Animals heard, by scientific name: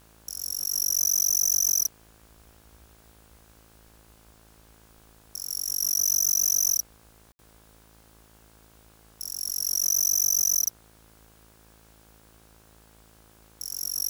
Pteronemobius heydenii